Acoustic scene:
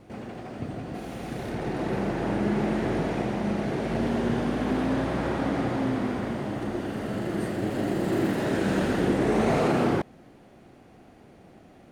street